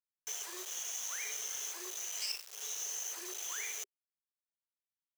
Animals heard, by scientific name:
Dendropsophus minutus, Leptodactylus fuscus, Leptodactylus labyrinthicus